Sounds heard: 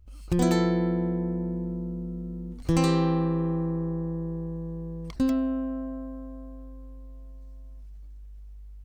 guitar, plucked string instrument, musical instrument, music